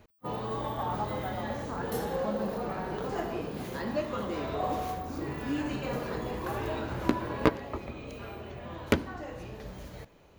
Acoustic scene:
cafe